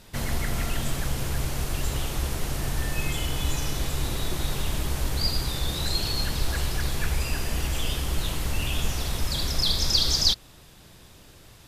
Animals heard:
American Robin, Black-capped Chickadee, Eastern Wood pewee, Hermit Thrush, Ovenbird, Scarlet Tanager